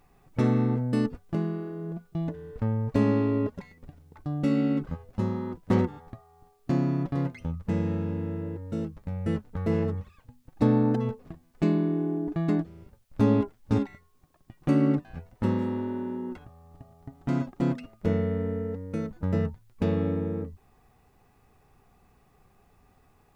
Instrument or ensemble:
acoustic guitar